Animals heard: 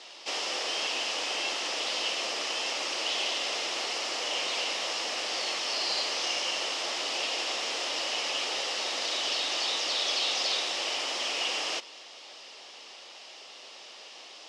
Black-throated Blue Warbler, Ovenbird, Red-breasted Nuthatch, Red-eyed Vireo